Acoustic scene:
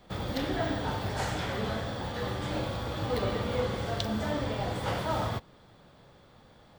cafe